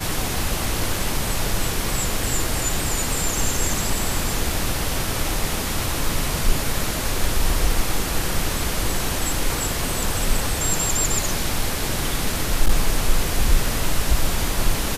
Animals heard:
Golden-crowned Kinglet